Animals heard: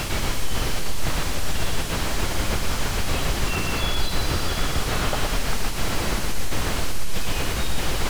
Hermit Thrush